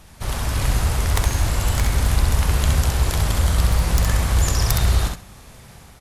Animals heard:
Black-capped Chickadee